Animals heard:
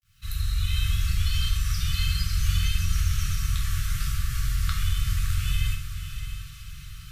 Black-throated Green Warbler, Red-breasted Nuthatch, Winter Wren